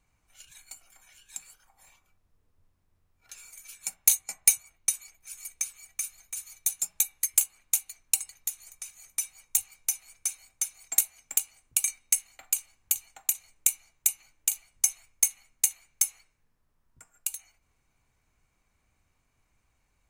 MOVEMisc stirring dry cup. TAS H6
Recorded with a Zoom H6 and Stereo Capsule. stirring a cup with no water in it and using a metal teaspoon.
cup, spoon